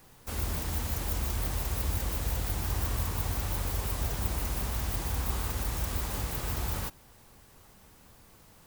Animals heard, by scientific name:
Chorthippus apricarius